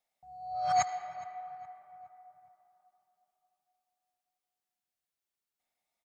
Sound Design - Doorbell
This is a reversed door bell sound, processed, and with added verb. Great for title treatments and other sound design work.
doorbell, chime, ring, bell, processed